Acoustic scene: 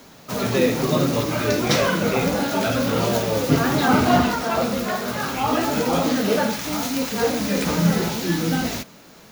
restaurant